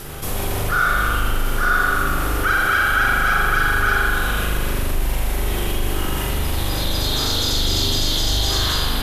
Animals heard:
American Crow, Ovenbird, Red-eyed Vireo